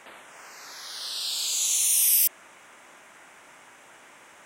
A sound made of square noise that fades in as if it sounded like a balloon inflating. Created using SFXR
arcade, balloon, computer, flatulation, game, gas, inflate, inflating, noise, retro, sfx, sfxr